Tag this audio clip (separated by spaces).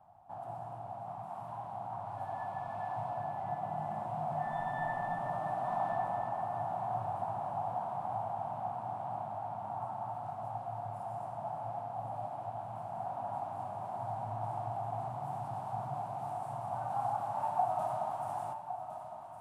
ambience echo garage people rattle reverb shopping shopping-cart wheels